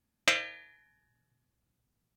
Chair-Folding Chair-Metal-Back Hit-06
The sound of a metal folding chair's back being flicked with a finger.
bang, tink